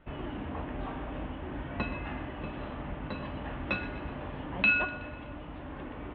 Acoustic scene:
restaurant